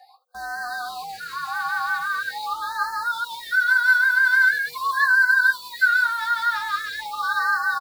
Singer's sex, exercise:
female, scales